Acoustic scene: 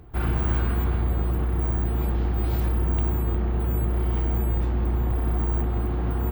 bus